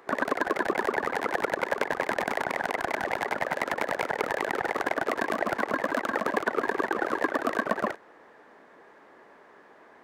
cricket like sound/atmo made with my reaktor ensemble "RmCricket"
ambient, clicks, cricket, glitch, noise, synthetic